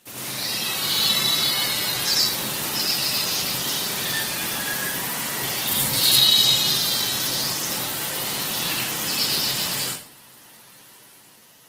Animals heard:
Speckled Mousebird